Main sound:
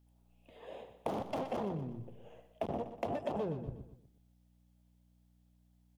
cough